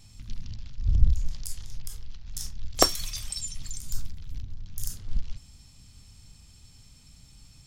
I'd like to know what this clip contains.
Car-Burning
Layered sound made from clothes, plastic bag, blow, glass crash, handclap, white noise, plastic glass. Recorded with AKG 2006 mixed in Audacity.